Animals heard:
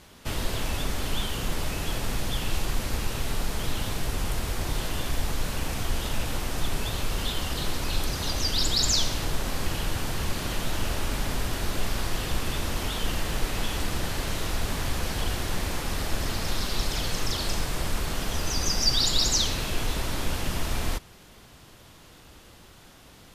Chestnut-sided Warbler, Ovenbird, Red-eyed Vireo, Scarlet Tanager